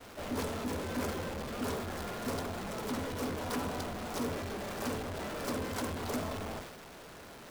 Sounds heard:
crowd, human group actions